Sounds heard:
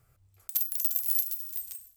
coin (dropping), domestic sounds and home sounds